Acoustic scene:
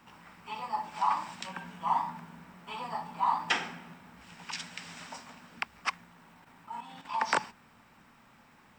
elevator